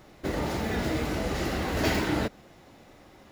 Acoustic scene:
crowded indoor